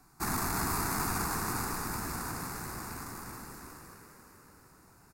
large destruction01
army, artillery, bomb, boom, destruction, explosion, explosive, game, games, military, video, war